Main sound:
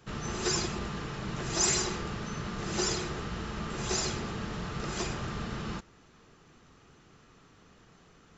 slide rail